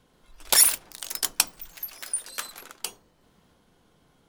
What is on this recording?
Crushing an aluminum can in the backyard with our can crusher.